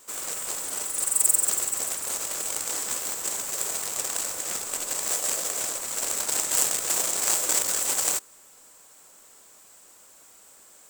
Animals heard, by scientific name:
Tettigonia cantans